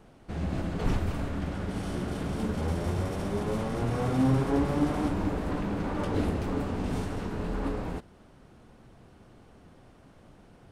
I riding in the bus and suddenly ended electricity.
Recorded: 2010-10-21.